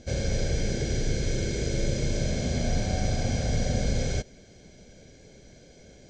Made this Serum patch and used it to create the sound of a spaceship flying by. The results can be found in this pack.
I uploaded this source material before panning and distortion, so you can build your own fly-by. If you want the same distortion settings, just add Tritik's Krush plugin, use the init patch and turn up the Drive to about 60% and Crush to 30%, adjust to taste. Automate the Drive parameter to get that rocket exhaust sound!